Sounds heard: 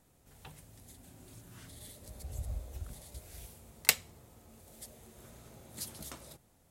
footsteps, light switch